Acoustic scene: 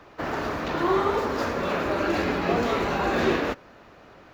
crowded indoor